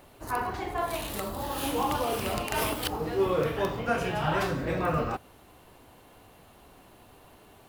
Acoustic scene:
crowded indoor